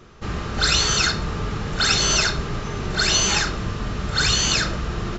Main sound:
slide rail